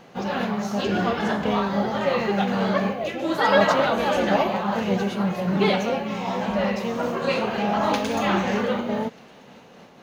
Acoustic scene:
crowded indoor